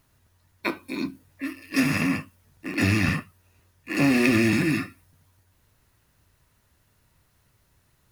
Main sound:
throat clearing